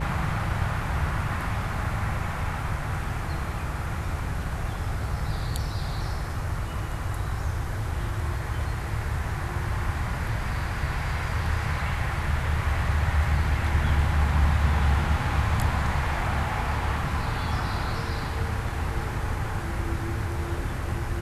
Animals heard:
Common Yellowthroat